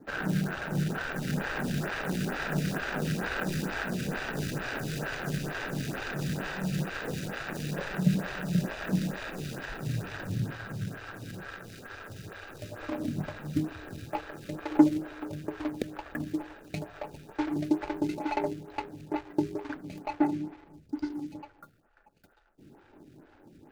No secrets here. I took a trip to the bathroom and let some water flowing while recording the sound with my mp3 player. Then I processed the sound in the PC, mixing some parts and layers and finally adding some reverb.